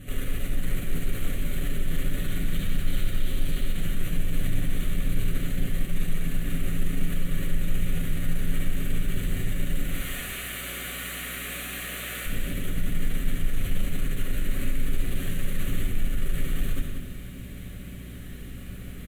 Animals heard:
Blackburnian Warbler, Ovenbird